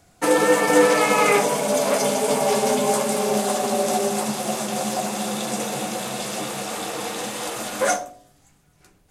Kettle fill
filling the kettle
household, kettle, kitchen